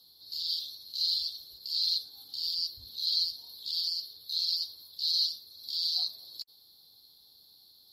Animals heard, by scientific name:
Cyclochila australasiae